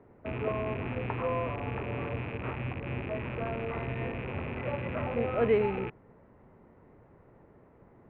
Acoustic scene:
crowded indoor